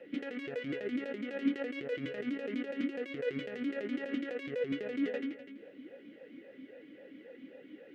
23 ca dnb layers
These are 175 bpm synth layers background music could be brought forward in your mix and used as a synth lead could be used with drum and bass.
background, bass, club, dance, drop, drum, dub-step, edm, effect, electro, electronic, fx, glitch-hop, house, layer, layers, lead, loop, multi, rave, sample, samples, sound, synth, tech, techno, trance